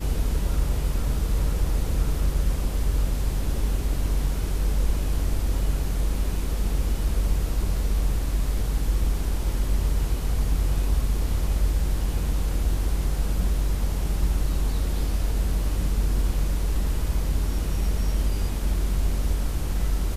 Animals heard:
Black-throated Green Warbler, Magnolia Warbler